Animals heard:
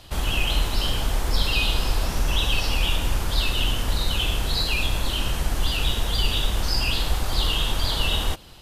Northern Parula, Red-eyed Vireo